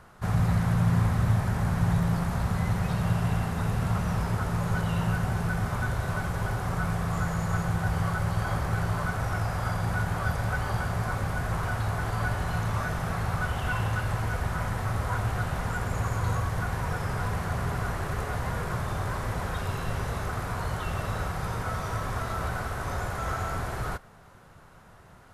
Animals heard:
Baltimore Oriole, Canada Goose, Red-winged Blackbird